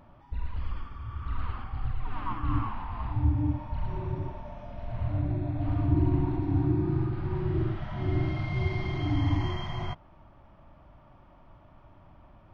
Created in the image synth room of Metasynth. A plan image of Mies van der Rohe's Barcelona Pavilion waqs imported and then echo added. A multi-sampler of my own voice was used to synthesize it in a quarter-tone mapped scale.